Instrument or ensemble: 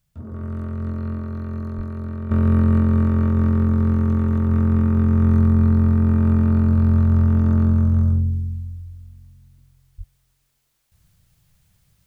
contrabass